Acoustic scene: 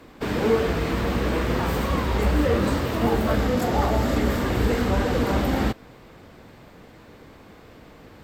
subway station